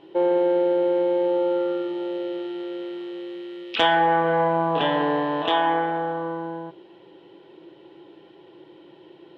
guitar clean electric